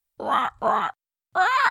weird bird5
making weird sounds while waiting for something to load
creature, bird